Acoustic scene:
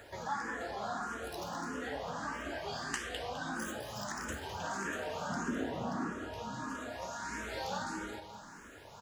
cafe